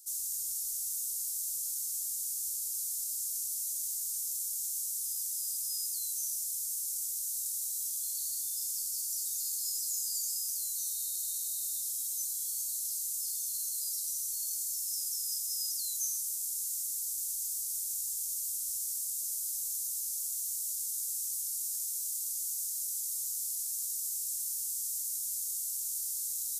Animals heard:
Black-and-white Warbler, Black-throated Green Warbler, Winter Wren